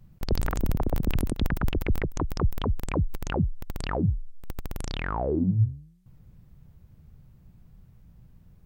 analog burbles
Deep and noisy weirdness from a Nord Modular synthesizer.
nord, synth, splat, modular, weird, digital, sound-design, synthesis